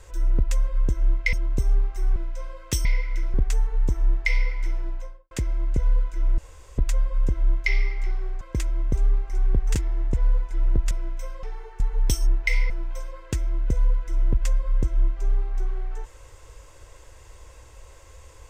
Rap / Hip-hop Loop [2014]
Hope you enjoy, leave feedback please! Created with FL studio using "Trappy Kick - Ollie Ollie" Sawer and a few preset sounds that were included with FL.[August 20, 1:30 am] Florida
2014, Hip-Hop, horror, New, Rap, Trap